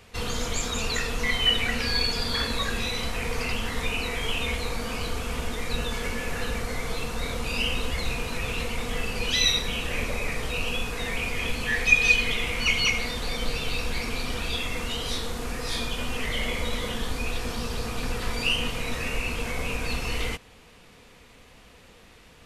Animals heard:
Hawaii Amakihi, Iiwi, Red-billed Leiothrix